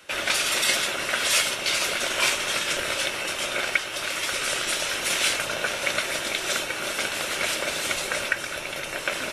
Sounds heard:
frying (food), domestic sounds and home sounds